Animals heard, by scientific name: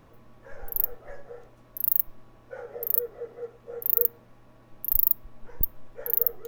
Ancistrura nigrovittata